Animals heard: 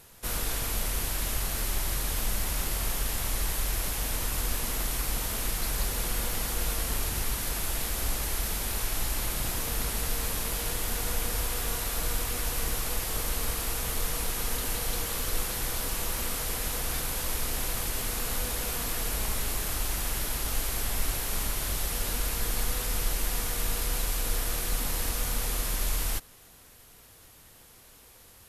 Hawaii Amakihi